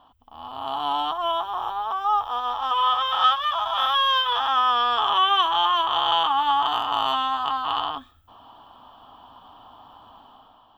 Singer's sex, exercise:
female, scales